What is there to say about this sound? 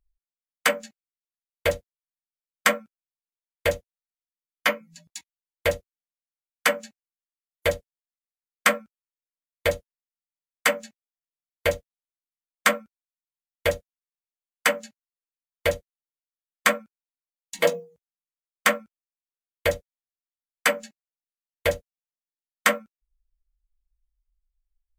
60 seconds of a Grandfather Clock. I needed a clean sample of a Grandfather clock. The result is a Hi-Fi crystal-locked version of the original recording by daveincamas. I particularly like some of the extra sounds from the mechanism. Thanks for the original sample Dave!